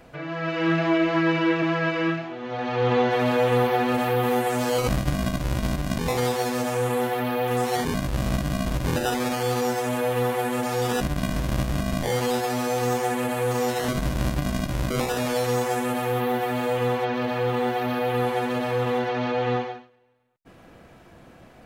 the tongue of dog number 6
radio, space, wave, star, future, SUN, sounds